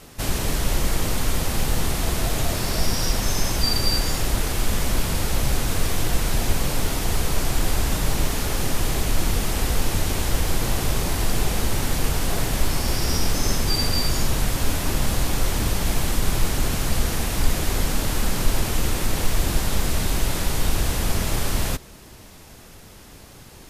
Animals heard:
Black-throated Green Warbler